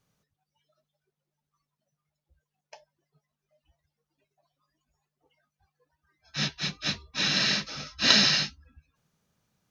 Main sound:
sniff